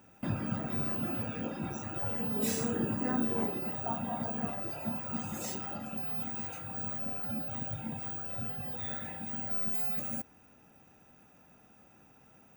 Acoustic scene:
bus